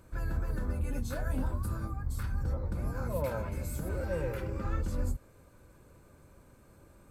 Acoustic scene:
car